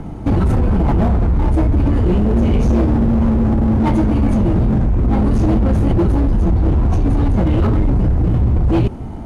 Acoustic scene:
bus